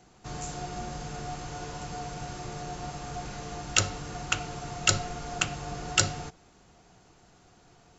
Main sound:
valve